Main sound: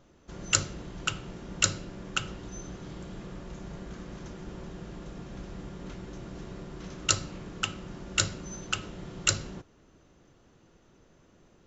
valve